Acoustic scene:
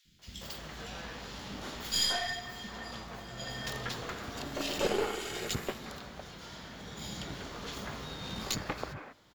restaurant